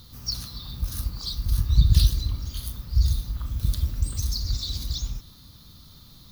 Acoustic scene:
park